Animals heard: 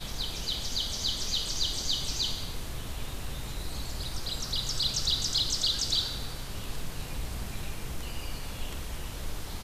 Black-throated Blue Warbler, Blackburnian Warbler, Eastern Wood pewee, Ovenbird